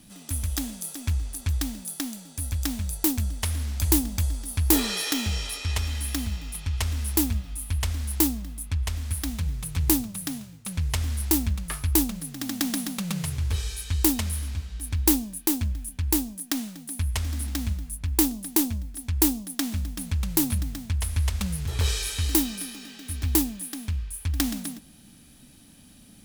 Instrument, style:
drum kit, jazz